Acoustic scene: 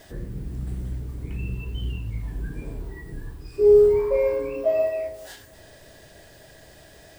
elevator